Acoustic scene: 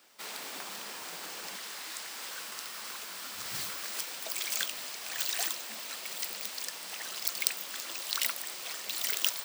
park